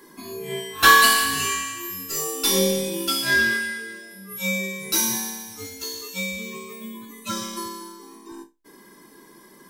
Granulated and comb filtered metallic hit
comb, grain